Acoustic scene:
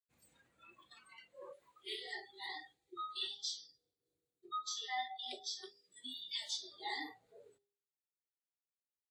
elevator